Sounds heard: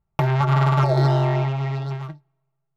musical instrument, music